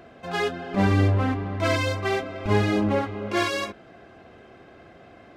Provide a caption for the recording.
Strings i composed together for a medieval feel in a song. 140 bpm